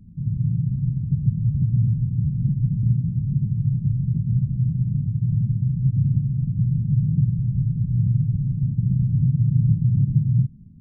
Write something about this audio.
active drone (bass)
"active" drone with lots of low-end movement.
active, bass, drone, low-end, movement